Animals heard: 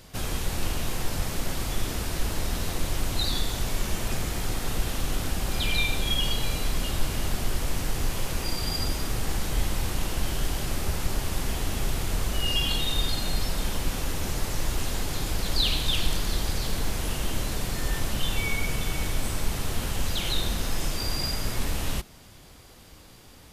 Black-throated Green Warbler, Blue-headed Vireo, Hermit Thrush, Ovenbird